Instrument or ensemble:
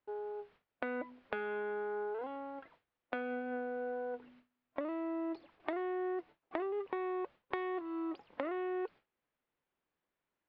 acoustic guitar